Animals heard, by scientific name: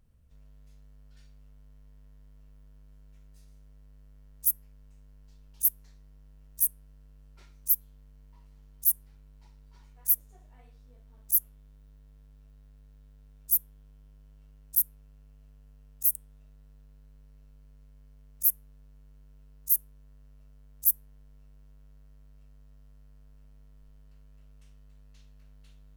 Eupholidoptera uvarovi